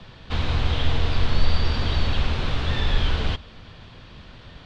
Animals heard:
Blue Jay, Broad-winged Hawk, Red-eyed Vireo